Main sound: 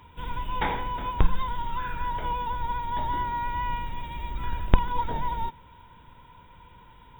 mosquito